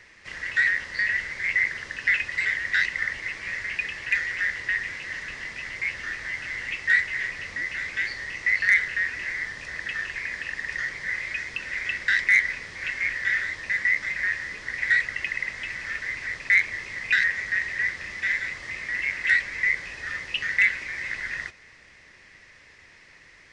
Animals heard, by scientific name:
Boana bischoffi, Boana leptolineata, Sphaenorhynchus surdus